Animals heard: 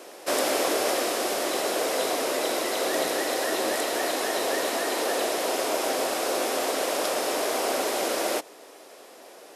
Northern Cardinal